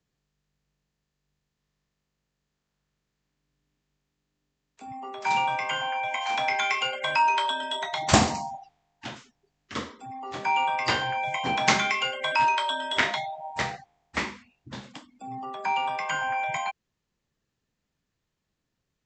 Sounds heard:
door open close, footsteps, phone ringing